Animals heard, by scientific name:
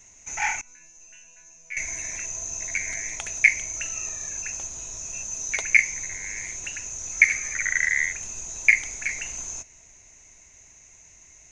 Leptodactylus podicipinus, Physalaemus albonotatus, Pithecopus azureus, Scinax fuscovarius